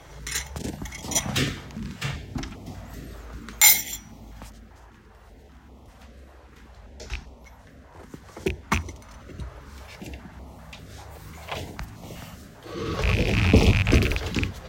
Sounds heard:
cutlery dishes, door open close, footsteps, wardrobe drawer open close